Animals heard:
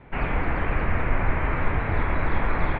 Ovenbird